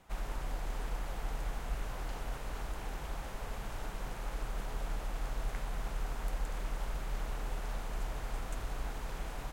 Call of a Tawny owl. Recorded in August 2009 in Perthshire /Scotland, using 2 AT3031 microphones and an Oade Brothers FR-2LE recorder.
field-recording, owl, ringtone, scotland, tawny-owl